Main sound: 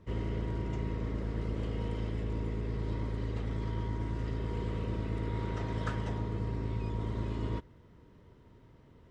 ship or boat